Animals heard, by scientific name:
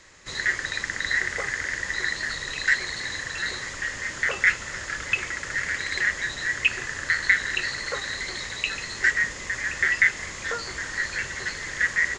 Boana leptolineata, Sphaenorhynchus surdus